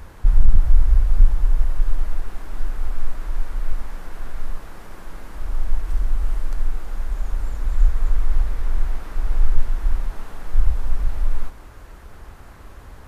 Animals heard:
Blackburnian Warbler